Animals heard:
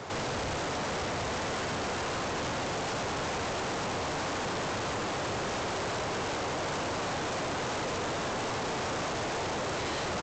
Steller's Jay